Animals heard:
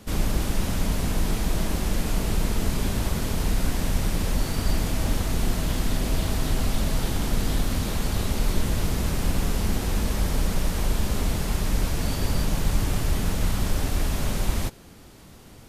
Black-throated Green Warbler, Ovenbird